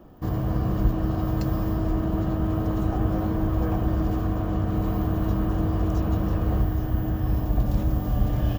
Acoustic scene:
bus